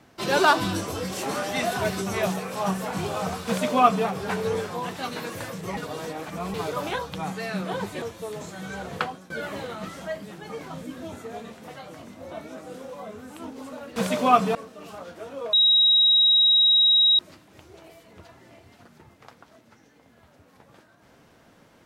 Jamaa el Fna Afternoon Atmosphere 4
Afternoon atmosphere at on the famous place Jamaa el Fna in Marrakech Marokko.
You can hear people talking or making business, snake charmer with flutes and cobra snakes and mopeds drive across the square.
Atmosphere, el, Fna, Jamaa, Marokko, Marrakech, Public, Travel